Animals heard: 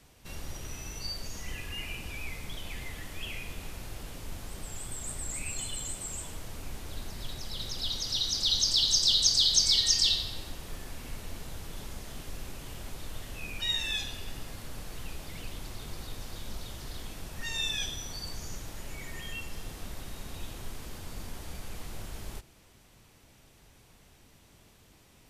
Black-and-white Warbler, Black-throated Green Warbler, Blue Jay, Ovenbird, Red-breasted Nuthatch, Rose-breasted Grosbeak, Wood Thrush